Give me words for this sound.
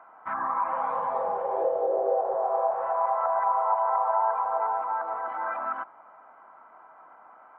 A luscious atmosphere made by adding various wet delay and reverb effects to a pad sequenced with a chord